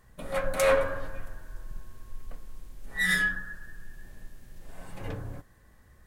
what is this
Attic door creaking 2
Recorded pull down attic door in my house with a Zoom h4n. Clean recording. Could be used as a sound effect or altered to fit an abstract soundscape. This is the longer recording of the two but probably the better.